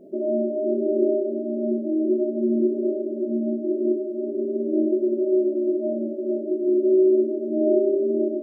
cloudcycle-cloudmammut.88
space, ambient, drone, divine, soundscape, evolving